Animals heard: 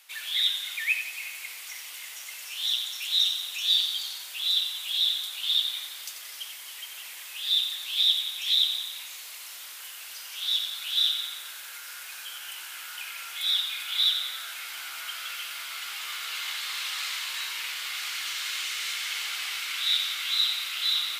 Black-collared Apalis